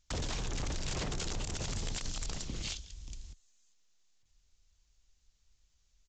Wooden Ship Break
Here is a simulated wooden ship colliding sound I made up
Recorded with Sony HDR-PJ260V then edited with Audacity